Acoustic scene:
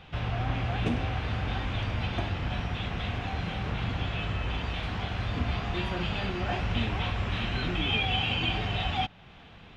residential area